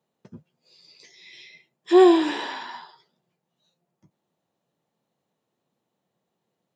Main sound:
sigh